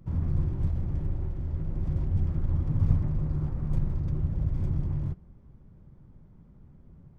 auto int real rattly driving bumpy road medium speed 40kmph rear
40kmph, bumpy, driving